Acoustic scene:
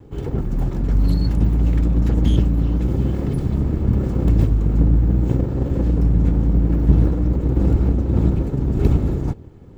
bus